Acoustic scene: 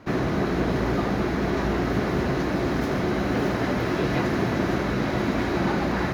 subway